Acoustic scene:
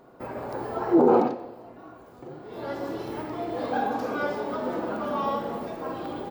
cafe